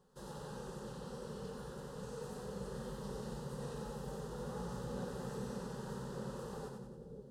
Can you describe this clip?
Medellin Metro Outside Walla FormatA
Walla from outside of a Medellin's metro station Ambisonics Format A. Recorded with Zoom H3-VR.